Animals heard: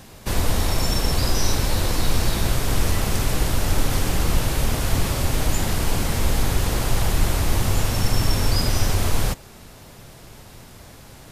Black-throated Green Warbler, Ovenbird